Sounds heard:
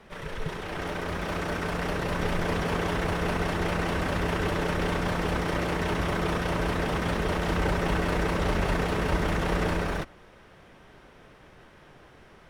truck, motor vehicle (road), vehicle